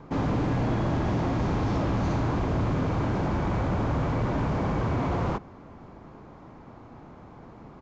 Tractor in Field
A tractor in a nearby field, somewhere outside of Scarborough.- Recorded with my Zoom H2 -
farm, machinery, motor, tractor, vehicle